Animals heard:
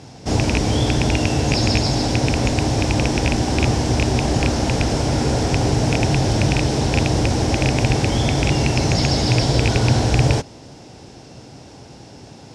Eastern Towhee